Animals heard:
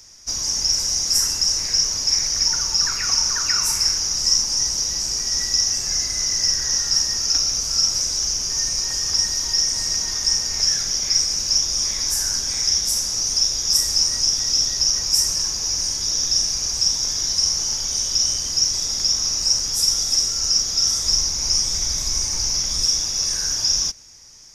Black-faced Antthrush, Collared Trogon, Gray Antbird, Plain-winged Antshrike, Purple-throated Fruitcrow, Thrush-like Wren